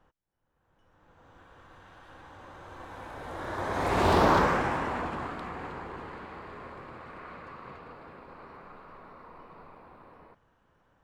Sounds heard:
motor vehicle (road), vehicle